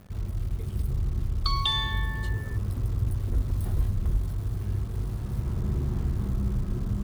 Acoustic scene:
car